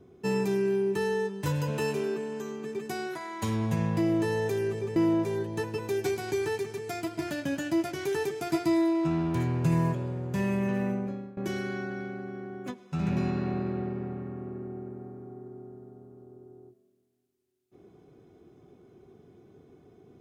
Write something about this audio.
Folk ballad guitar improv.
Playing Vst guitar on my keyboard in Balkan style.
acoustic, balkan, ballad, chords, clean, folk, guitar, improvisation, loop, mellow, melody, music, playing, vst